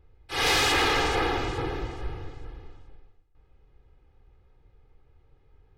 air suddenly decompressing on a spaceship